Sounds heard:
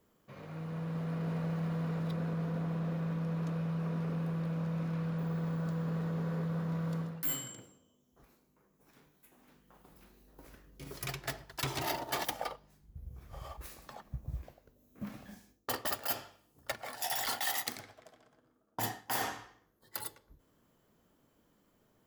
cutlery dishes, footsteps, microwave